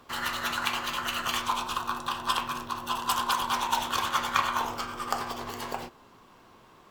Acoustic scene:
restroom